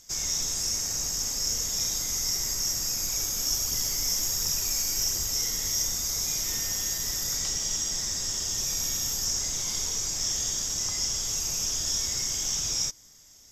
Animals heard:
Amazonian Motmot, Hauxwell's Thrush, Rufous-fronted Antthrush